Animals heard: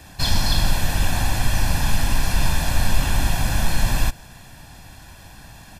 Ovenbird, Red-eyed Vireo